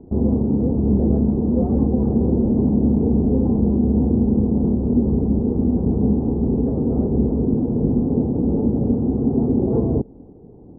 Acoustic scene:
subway